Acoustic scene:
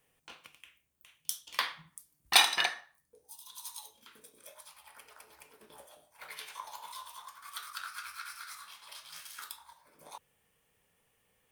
restroom